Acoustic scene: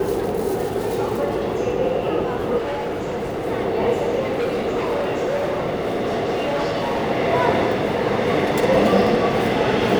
subway station